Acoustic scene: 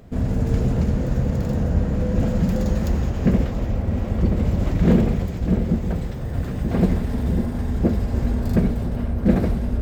bus